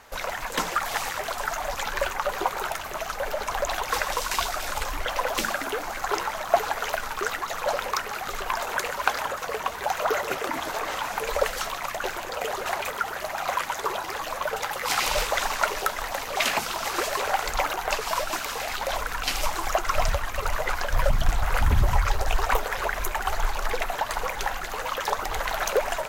Field recording at Chemre Village, Ladakh, India. Recorded by Sony PCM-D1.